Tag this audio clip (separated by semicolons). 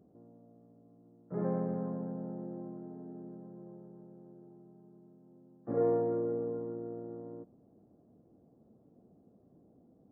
eerie; hip-hop; progression; serious